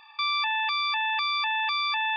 simple 2 tone alert signal